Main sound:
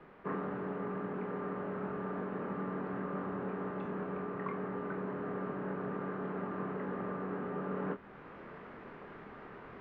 pump